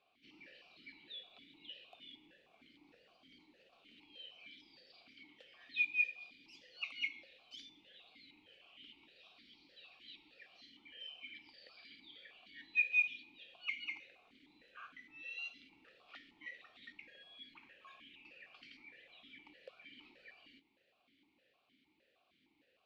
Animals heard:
Apapane, Hawaii Amakihi, Iiwi, Northern Cardinal